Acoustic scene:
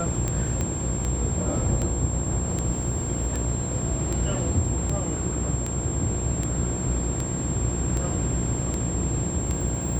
subway